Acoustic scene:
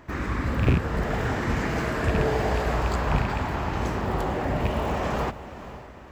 street